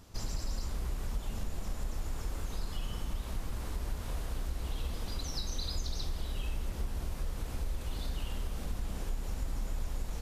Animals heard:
Black-and-white Warbler, Canada Warbler, Nashville Warbler, Red-eyed Vireo